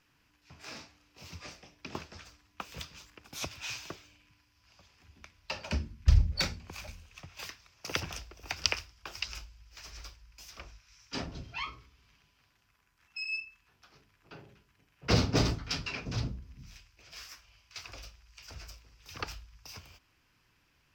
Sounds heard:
door open close, footsteps, window open close